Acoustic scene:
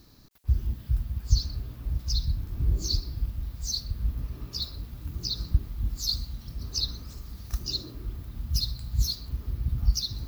park